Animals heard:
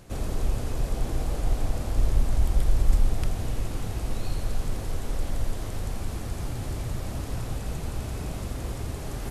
Eastern Phoebe